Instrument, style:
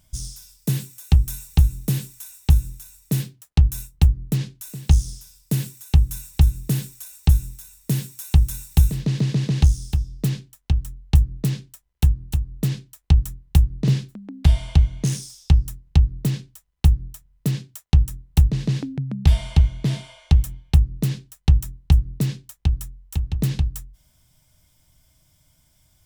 drum kit, rock